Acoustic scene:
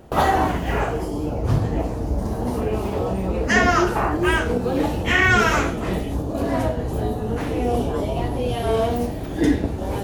crowded indoor